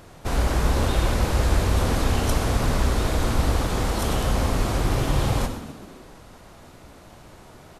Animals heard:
Red-eyed Vireo